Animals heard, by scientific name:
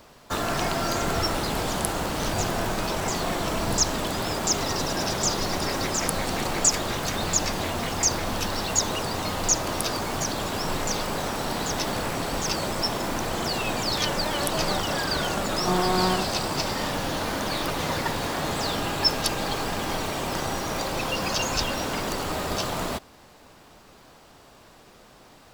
Gryllotalpa africana